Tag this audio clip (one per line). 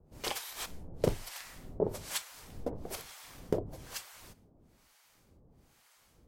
footstep
footsteps
step
steps
walk
walking